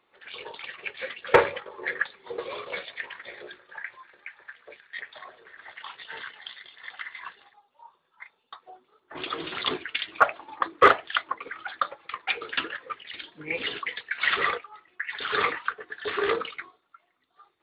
Washing the dishes
Daily activity in the morning.
Tap, Wash, Splash, Water, Kitchen, Washing, Dish, Sink